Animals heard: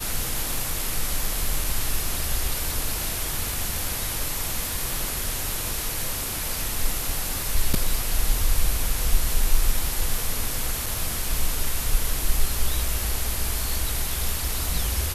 Eurasian Skylark, Hawaii Amakihi